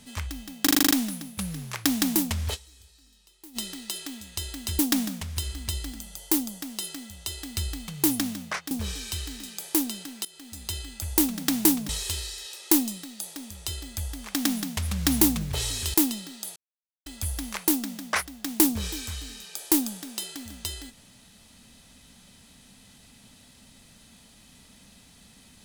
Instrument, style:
drum kit, afrocuban